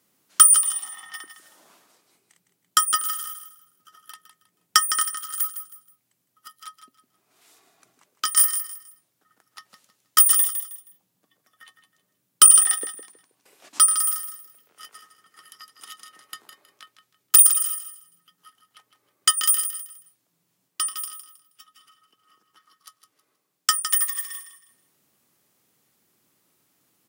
coin drop multiple glass bottle concrete money treasure gold-002
drop, clean, bottle, treasure, gold, money